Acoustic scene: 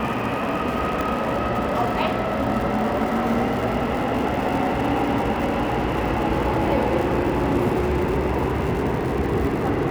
subway station